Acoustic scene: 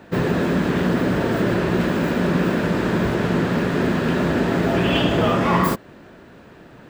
subway station